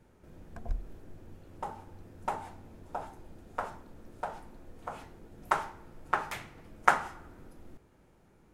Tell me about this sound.
Knife cutting
board, cut